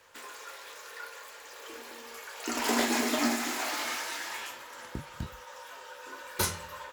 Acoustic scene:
restroom